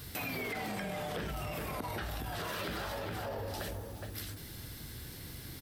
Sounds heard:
bell ringing, footsteps, vacuum cleaner